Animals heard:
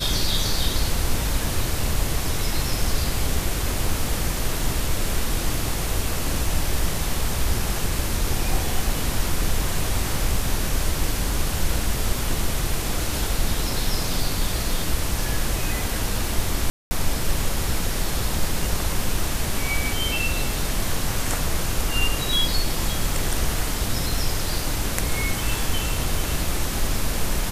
Hermit Thrush, Ovenbird, Yellow-rumped Warbler